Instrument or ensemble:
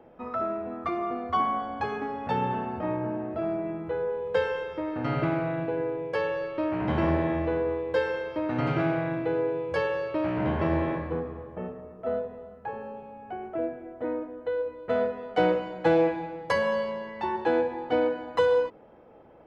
solo piano